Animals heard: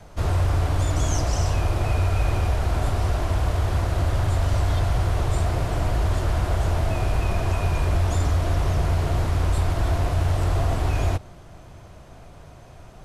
Black-capped Chickadee, Tufted Titmouse